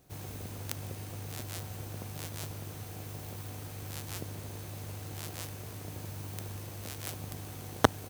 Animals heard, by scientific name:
Incertana incerta